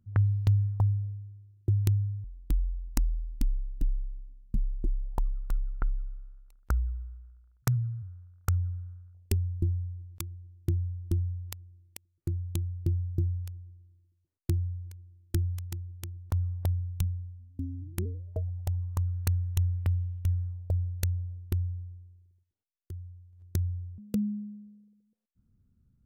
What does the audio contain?
percussion made in BLOK modular. Kind of morphs around but plenty of bongos and some kind of shaker towards the end. You can maybe get a couple of claps out of the end part too. Sometimes sounds a little too FM-y (think Sega Genesis sounds) but others sound pretty organic imo